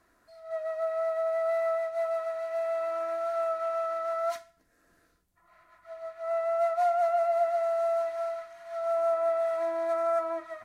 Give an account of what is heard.
Kaval Play 05
Recording of an improvised play with Macedonian Kaval
Acoustic, Instruments, Kaval, Macedonian